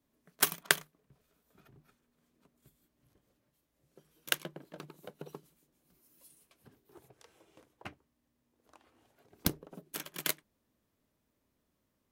openning breif case 02-01
Opening and closing a brief case, Setting it down, and moving it.
a, case, opening, brief